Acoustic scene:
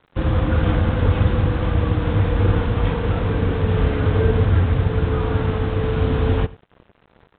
bus